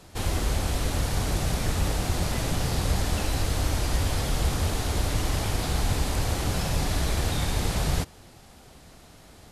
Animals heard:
American Goldfinch, unidentified bird